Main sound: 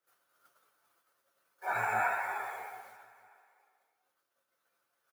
sigh